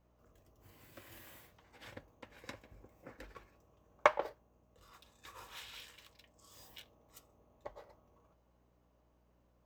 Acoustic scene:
kitchen